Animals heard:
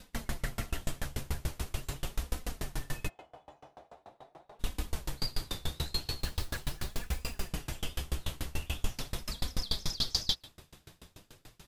American Robin, Black-capped Chickadee, Eastern Wood pewee, Hermit Thrush, Ovenbird, Scarlet Tanager